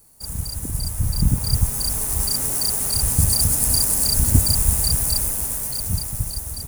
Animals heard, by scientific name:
Gryllus campestris